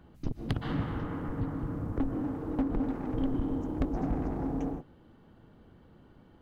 This time when I cracked my wrists into my mic and distorted it, I *didn't* reverb it until it hit the ceiling, which meant that I got a really cool ambient sound that could be used in something like an abandoned area in Bioshock Infinite.